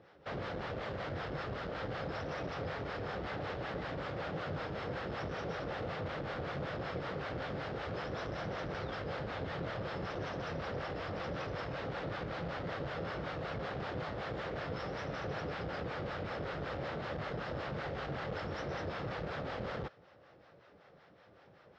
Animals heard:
Tropical Kingbird